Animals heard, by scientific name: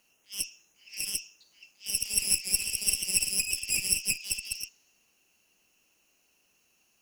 Dendropsophus minutus, Dendropsophus nanus